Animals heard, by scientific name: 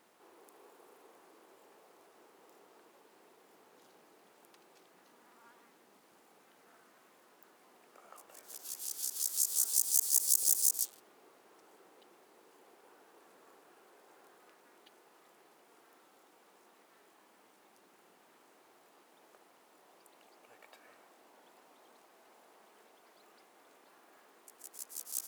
Pseudochorthippus parallelus